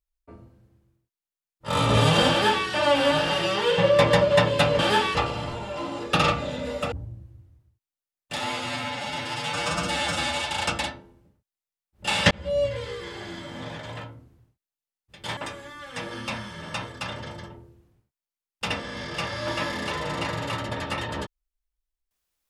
Foley Object Metal Oven Creaks Mono
Old Oven Metal Creaks (x20).
Gear: AKG C411 (x10) // Geofón (x10)